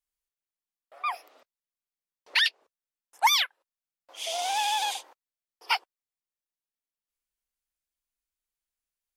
Some random sounds I recorded when I got bored. I was randomly speeding up videos which I did in Windows Movie Maker and recorded bits in my recorder that I find kinda cute or funny.